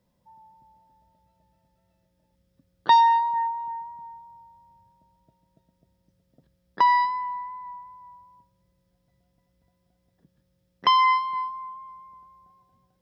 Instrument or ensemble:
electric guitar